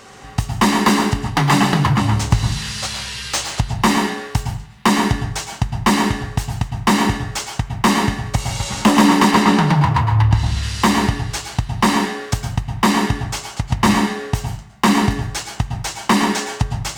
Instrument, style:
drum kit, rock